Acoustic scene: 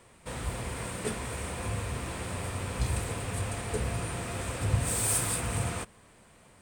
subway